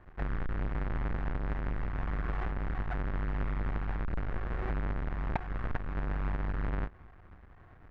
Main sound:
mosquito